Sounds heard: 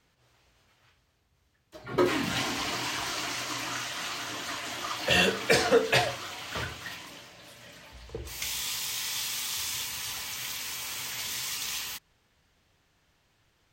running water, toilet flushing